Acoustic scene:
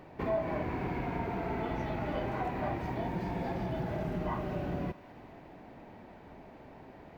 subway